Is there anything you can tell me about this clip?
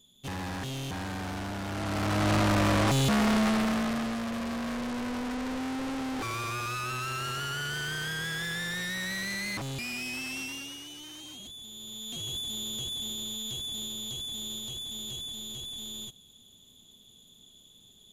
a spaceship sends its ID to a Beacon. As the speed is near Warp 0.5 the signal becomes more and more distorted at the end of the transmission
alien, broadcasting, communication, cyborg, galaxy, radio, spaceship, UFO